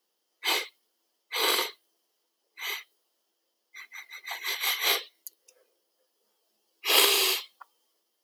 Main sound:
sniff